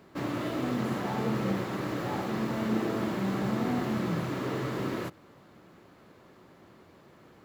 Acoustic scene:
crowded indoor